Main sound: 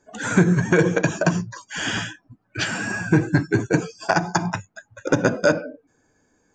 laughter